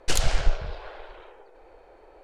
Firing Singleshot Rifle 2
Field recording of a rifle # 4.
rifle, firing, shooting, Firearm, gun, shot, FX, weapon